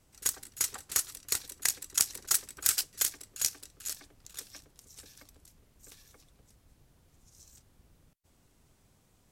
8mm film flopping manual
8mm reel reaches the end and while it continues to rotate, the loose end 'flops' against the machine.For this version, I rotated the reel by hand, so the sound is cleaner. The projector's motor now of course is off.
flopping, film